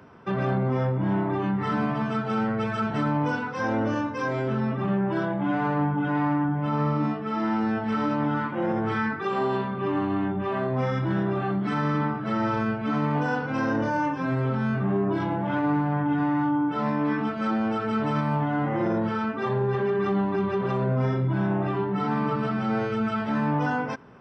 Pirate band performs "Drunken Sailor"
Amateurish and tipsy trio of pirates perfom "Drunken Sailor". Musical atmosphere for pirate ships, pirate bars...
accordion, ambience, band, cello, deck, drunken, music, pirate, pirates, sailor, ship, strings